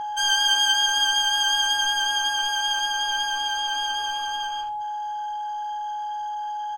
violin arco vib G5
violin arco vibrato
arco, violin